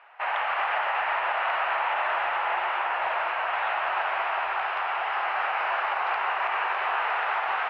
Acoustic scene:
residential area